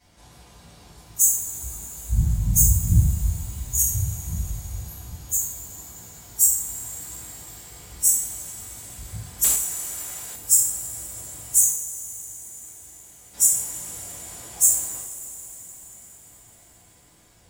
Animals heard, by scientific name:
Eupholidoptera schmidti